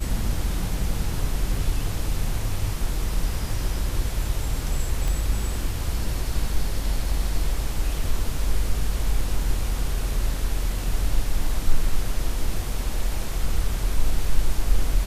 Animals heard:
Dark-eyed Junco, Golden-crowned Kinglet, Yellow-rumped Warbler